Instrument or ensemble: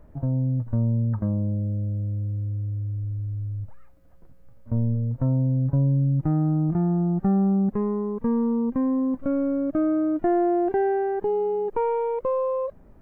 electric guitar